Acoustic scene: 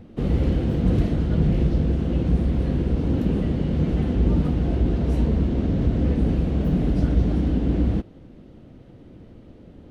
subway